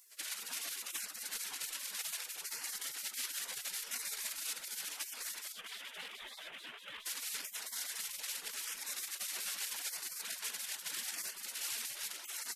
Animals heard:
Red-eyed Vireo